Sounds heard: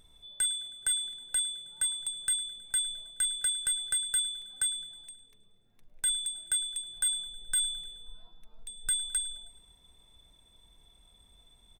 bicycle bell, bicycle, vehicle, alarm, bell